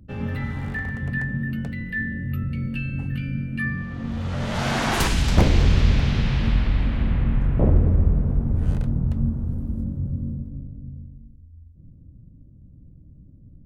Audio for trailers, short video, creepy
Music-Production, sound-design, effects